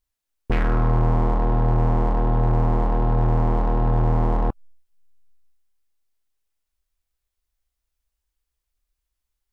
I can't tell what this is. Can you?
SW-PB-bass1-Eb1
This is the first of five multi-sampled Little Phatty's bass sounds.